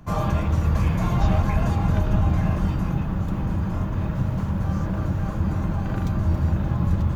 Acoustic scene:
car